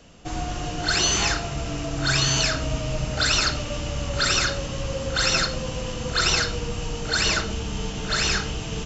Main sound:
slide rail